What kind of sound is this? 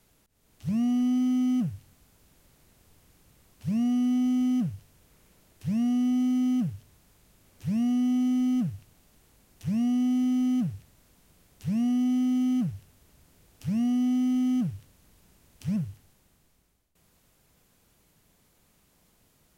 Sound of cell phone vibrator. Sound recorded with a ZOOM H4N Pro.
Son d’un vibreur de téléphone portable. Son enregistré avec un ZOOM H4N Pro.